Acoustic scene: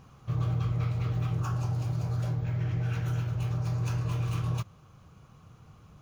restroom